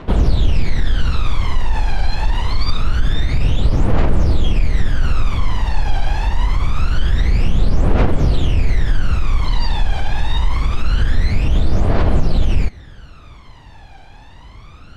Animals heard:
Black-capped Chickadee, Blackburnian Warbler, Eastern Wood pewee, Ovenbird, Red-eyed Vireo